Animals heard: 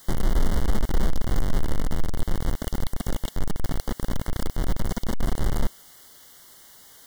Hawaii Amakihi